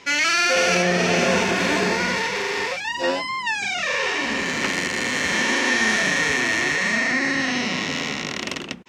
one of a selection of creaking door sounds.
door, fear, halloween, horror, squeak, suspense, terror